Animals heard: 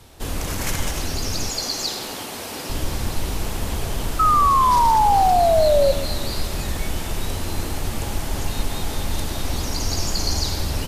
Black-capped Chickadee, Black-throated Blue Warbler, Chestnut-sided Warbler, Eastern Wood pewee